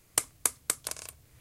basically, this is the recording of a little stone falling on the floor, faster or slower, depending on the recording.
rock, stone